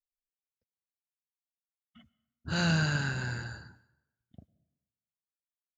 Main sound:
sigh